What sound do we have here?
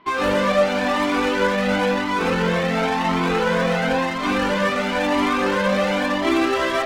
synth symphony loop 119bpm